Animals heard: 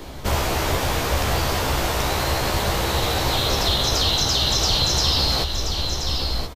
Black-throated Blue Warbler, Eastern Wood pewee, Ovenbird